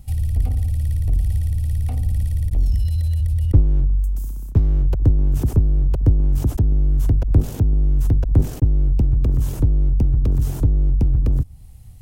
Surachai Morphagene Reel
"Created and formatted for use in the Make Noise Morphagene. The sounds contain elements that I’m drawn to like dynamics, distortion, rhythm, and artifact noise. If users are looking for noise floors, breathing drum loops, and grimy textures, hopefully they will find it inspiring or useful enough to let it occupy the 64.7 MB of space on their MicroSD cards."
dynamics, drumloop, grimy-texture, rhythm, distortion, morphagene